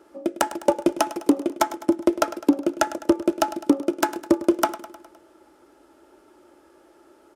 a loop of bongoes playing a cumbia beat at 99 bpm. Some leakage. Unprocessed. Mono file. Recorded in a large living room at 16 bits with AKG C214.